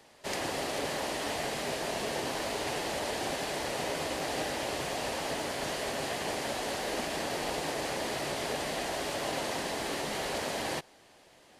Recording of a waterfall.
water, waterfall, water-sound